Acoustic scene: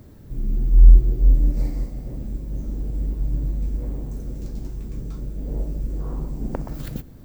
elevator